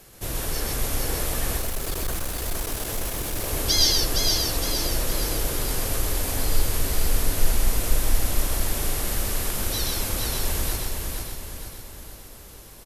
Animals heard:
Hawaii Amakihi